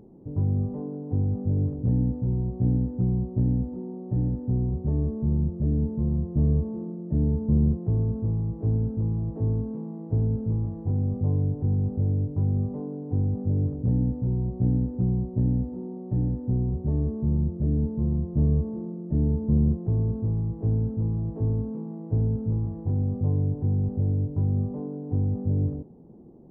Dark loops 055 simple mix version 2 80 bpm
loop, piano, bpm, dark, bass, 80bpm